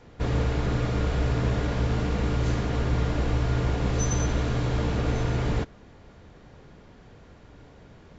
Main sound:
fan